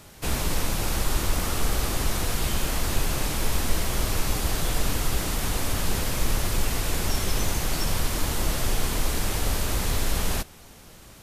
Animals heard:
Brown Creeper